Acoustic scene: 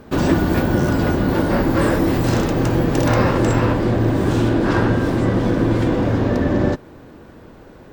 bus